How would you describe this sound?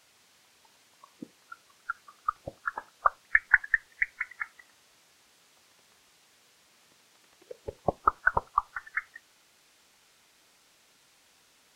Bats in East Finchley London
Recorded outside my back door on a warm summer's evening.